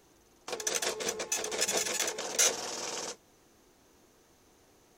Epson receipt printer 1
This epson m188b printer is currently at Manchester international Airport at one of the restaurants in terminal 1.This epson m188b printer is currently at Manchester international Airport at one of the restaurants in terminal 1.
My friend Ethan was fixing this printer and e-mailed me a sound recording of this file.
This can be used for a modern receipt printer.
It can aalso be used as a game scoreboard counter.